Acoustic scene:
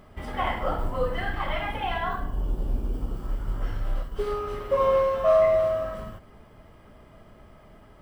elevator